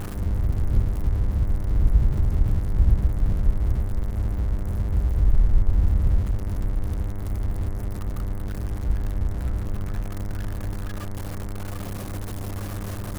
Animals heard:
Canada Goose